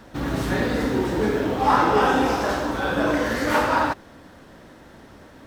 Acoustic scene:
cafe